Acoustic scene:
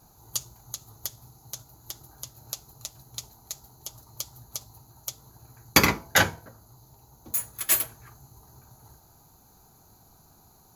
kitchen